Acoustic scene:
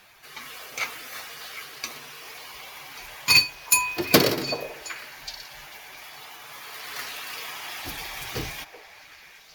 kitchen